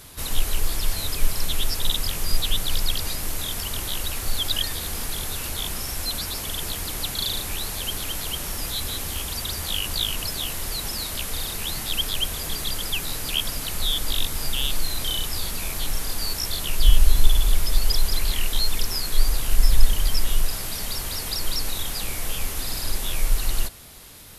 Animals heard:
Eurasian Skylark